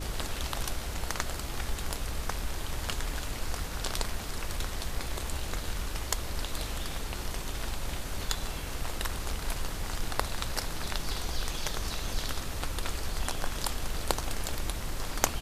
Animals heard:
Black-capped Chickadee, Ovenbird, Red-eyed Vireo